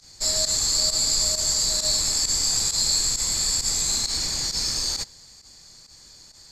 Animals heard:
Tawny-bellied Screech-Owl